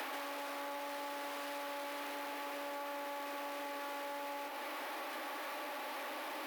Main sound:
fan